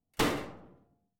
Appliance-Clothes Dryer-Door-Slammed Shut-01
The sound of a clothes dryer door being slammed shut.